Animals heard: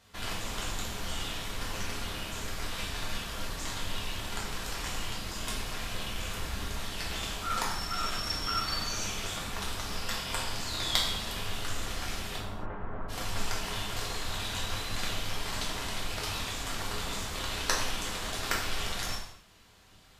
American Crow, Black-throated Green Warbler, Red-eyed Vireo, Red-winged Blackbird